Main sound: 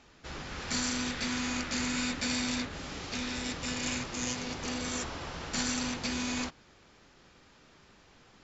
slide rail